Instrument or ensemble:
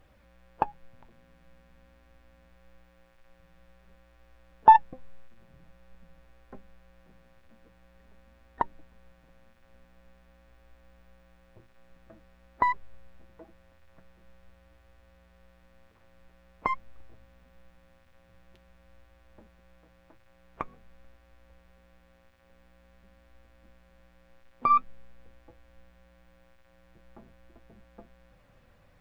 electric guitar